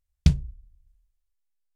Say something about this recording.
Toms and kicks recorded in stereo from a variety of kits.